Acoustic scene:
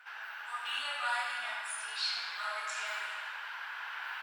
subway station